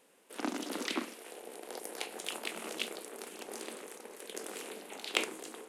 Dripping Gushing Water Sequence
Water dripping on wet towel in bathtub from turkey baster; Then stream of water being poured onto towel. Tascam DR-05. Processed using some noise gating and EQ filtering Logic 10.5.
Pouring, Foley, Sound, Water, EFX, Dripping